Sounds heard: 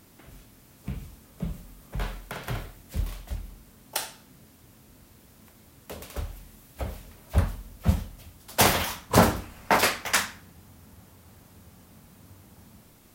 footsteps, light switch, window open close